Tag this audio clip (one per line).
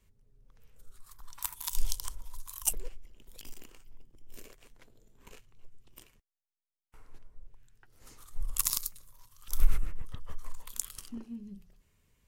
hungry
food
snack
mastigando
chewing
eating
popcorn